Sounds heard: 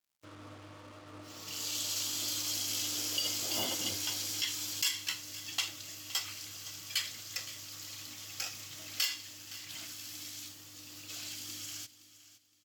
cutlery dishes, microwave, running water